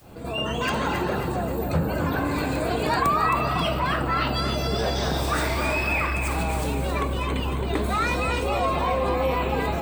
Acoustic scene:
park